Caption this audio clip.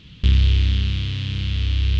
SYNTH BASS 0206
SYNTH SAW BASS
synth, bass